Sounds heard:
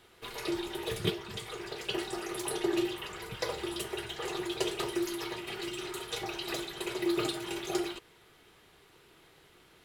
fill (with liquid), trickle and dribble, liquid, pour